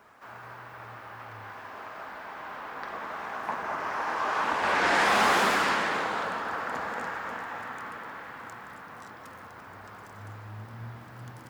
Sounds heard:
car passing by, car, motor vehicle (road), vehicle